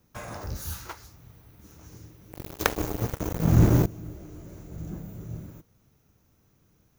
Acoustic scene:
elevator